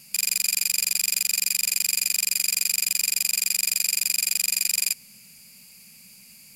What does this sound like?
IBM library terminal
recorded with coil mic
recording, emf, sound